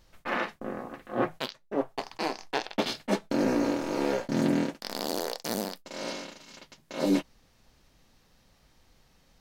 Fart Combo Fast - Dry
High quality studio Fart sample. From the Ultimate Fart Series. Check out the comination samples.